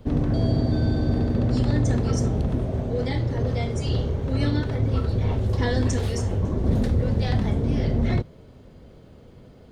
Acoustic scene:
bus